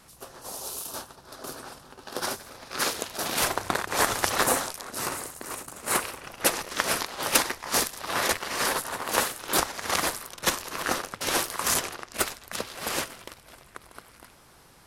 sfx turnschuhe auf kieselsteinen 03
Walking on pebbles with sport shoes
pebbles, walking